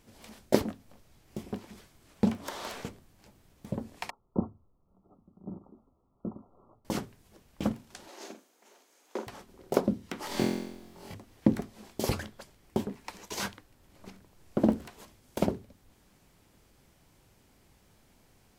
wood 14b lightshoes shuffle
Shuffling on a wooden floor: light shoes. Recorded with a ZOOM H2 in a basement of a house: a large wooden table placed on a carpet over concrete. Normalized with Audacity.
footsteps, step, steps, footstep